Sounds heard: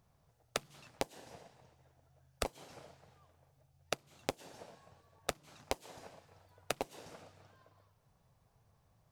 fireworks, explosion